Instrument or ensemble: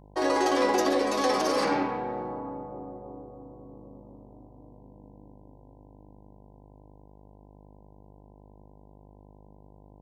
dan tranh